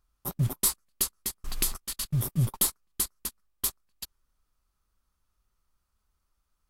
Beatbox 01 Loop 07 Complex@120bpm
Beatboxing recorded with a cheap webmic in Ableton Live and edited with Audacity.
The webmic was so noisy and was picking up he sounds from the laptop fan that I decided to use a noise gate.
A fairly complex beatbox rhythm. You will notice that there is a point where the noise gate opened ahead of the beat and some noise passes through. I think that actually adds character to the beat. Of course, you can remove that out with a sound editor, if you don't like it.